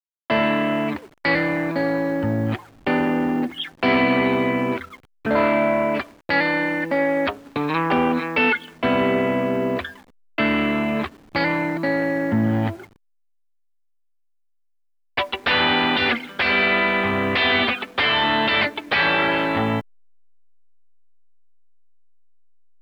This is a set that came out of exploration of one idea and chord sequence. I played it in different dynamics and pickup combinations (basically all rhythm parts are both pickups and riffs are neck pickup but I'm sure you can tell that right away). The chords are Em7/Cmaj7/Dsus2/A7.